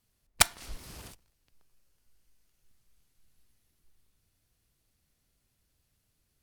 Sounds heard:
fire